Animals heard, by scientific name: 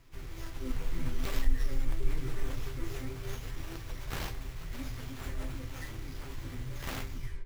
Chorthippus brunneus